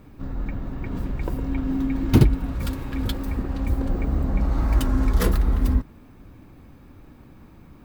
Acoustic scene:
car